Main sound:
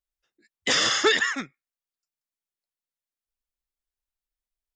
cough